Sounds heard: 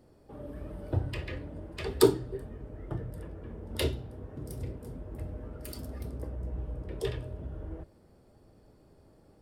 wardrobe drawer open close